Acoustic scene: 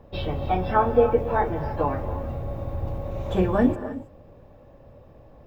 bus